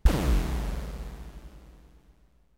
Generated KLSTRBAS 7
Generated with KLSTRBAS in Audacity.
hit, impact